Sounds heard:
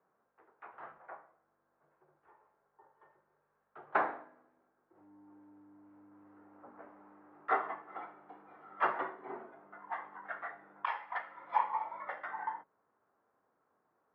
cutlery dishes, microwave